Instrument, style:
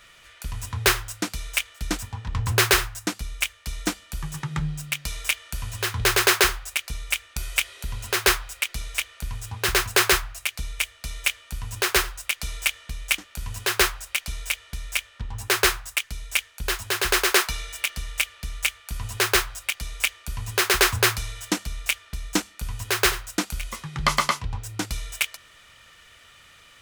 drum kit, latin